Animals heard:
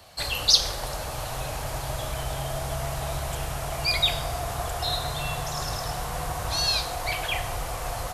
Eastern Towhee, Gray Catbird